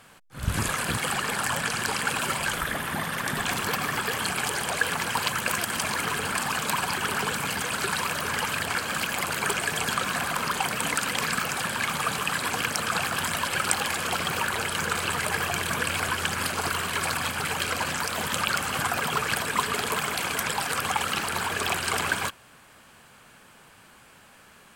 Wasser-Kleiner Bach4
Small stream flowing in the forrest
flowing, stream, water